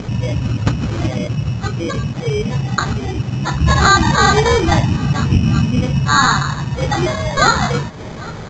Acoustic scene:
residential area